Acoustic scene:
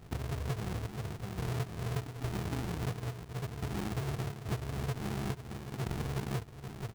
cafe